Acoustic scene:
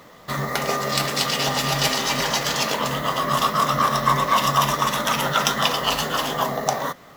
restroom